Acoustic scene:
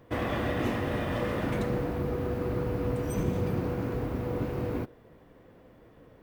elevator